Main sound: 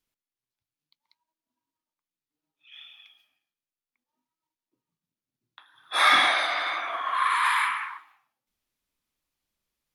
sigh